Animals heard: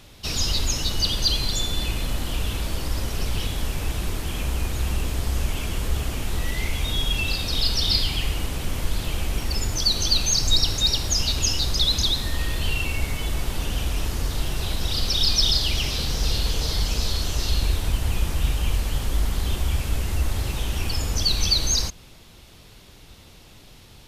Hermit Thrush, Indigo Bunting, Mourning Warbler, Ovenbird, Red-eyed Vireo